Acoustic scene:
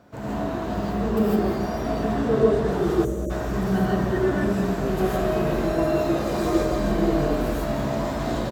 street